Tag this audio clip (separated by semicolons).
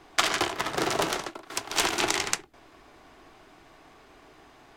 102; 102bpm; bleach; crunch; dice; dices; ice; loop; shake